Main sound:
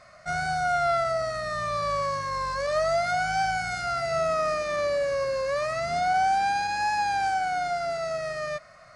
crying